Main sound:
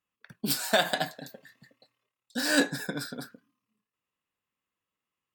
laughter